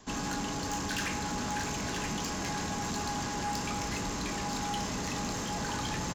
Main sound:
pump